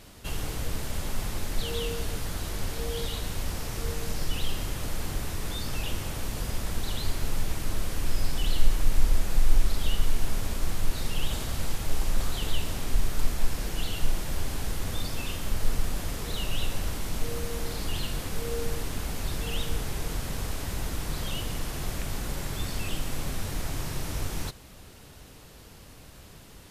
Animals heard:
Golden-crowned Kinglet, Mourning Dove, Red-eyed Vireo